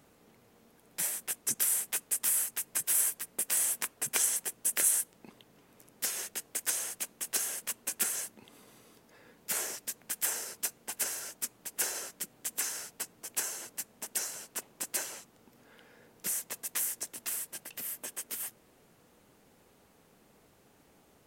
An array of various hi-hat SFX. Good for beatbox loops or whatever you so please - all done with my vocals, no processing.
beatbox, drums, drumset, loop, looping, loops, tribal